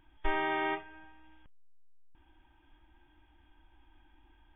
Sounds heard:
vehicle horn and car horn and honking, car, motor vehicle (road), vehicle, alarm